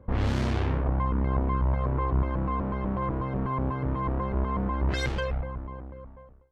Minimoog bass
From a Minimoog